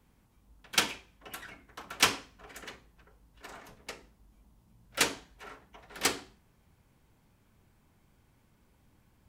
Door Open and Close, Lock
Closing, door, Flat, lock, locking, Metal, Opening, unlocking